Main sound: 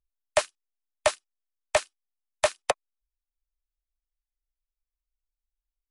drums